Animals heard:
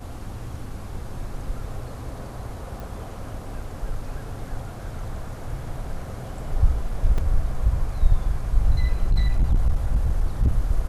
Blue Jay